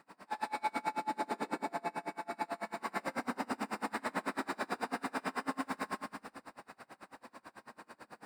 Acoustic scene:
subway station